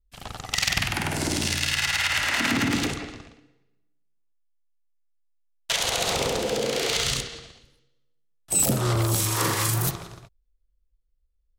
Alien/Robot Sounds
Made with sylenth 1, loads of effects and some foley stuff.
Abstract, Alien, Electric, Glitch, Robot, robotic, Sci-fi, Sound, Sound-Design, space, Synthesizer, Technology, Weird